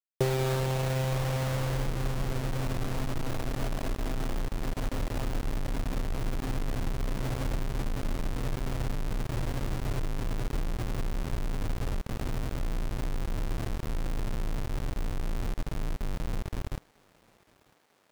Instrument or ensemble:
grand piano